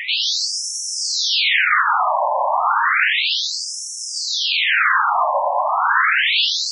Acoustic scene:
street